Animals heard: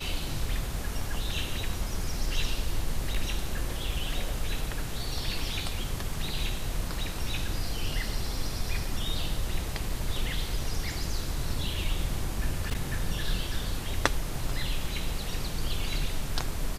Chestnut-sided Warbler, Hermit Thrush, Ovenbird, Pine Warbler, Red-eyed Vireo